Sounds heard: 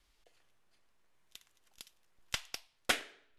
crack